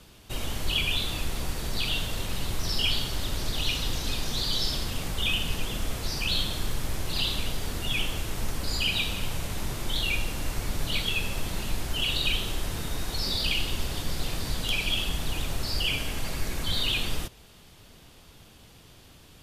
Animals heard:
Ovenbird, Red-eyed Vireo, White-throated Sparrow